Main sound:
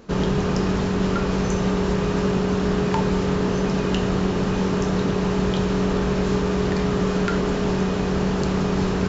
pump